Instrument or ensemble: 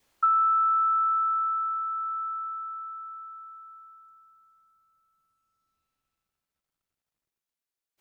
vibraphone